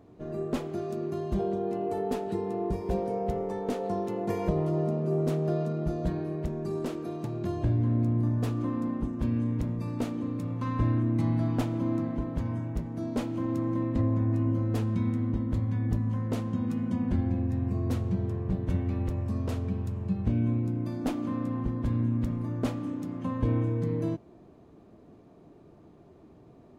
Melancholic Music
background, guitar, loop, Melancholic, music